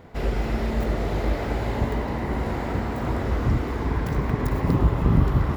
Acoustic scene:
residential area